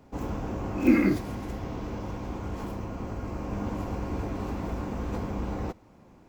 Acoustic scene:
bus